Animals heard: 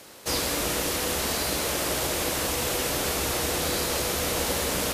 Hermit Thrush, Magnolia Warbler